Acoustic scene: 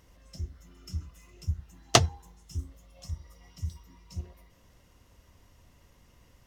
car